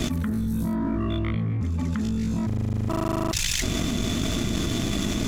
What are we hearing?
Some IDM In fruity loops.... Yay
Mostly taking made drumloops and melodies and changing the time and pitch to miniscule amounts.